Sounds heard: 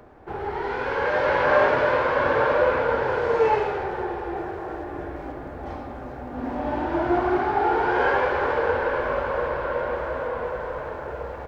race car and auto racing, car, motor vehicle (road), vehicle